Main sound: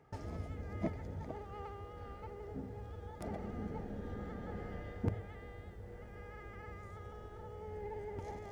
mosquito